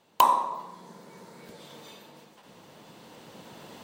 WC impulse 1
convolution, reverb, impulse, ir, toilet, tiled